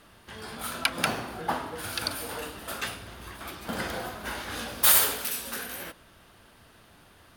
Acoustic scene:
restaurant